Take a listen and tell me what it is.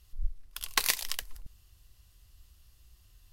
Sound of cracking wood